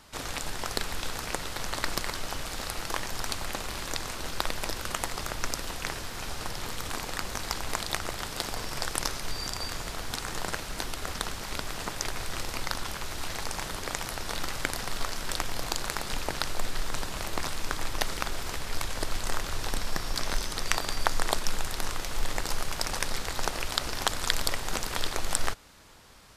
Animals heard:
Black-throated Green Warbler